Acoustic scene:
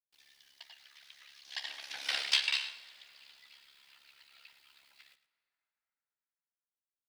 kitchen